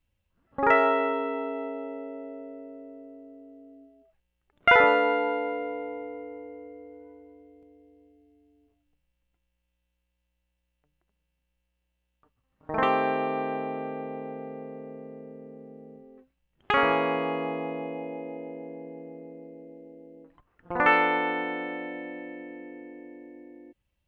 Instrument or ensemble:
electric guitar